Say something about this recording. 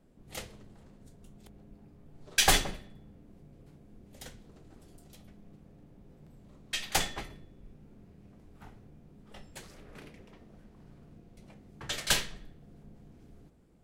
Heavy steel door opening and closing
H4, shut, door, doors, zoom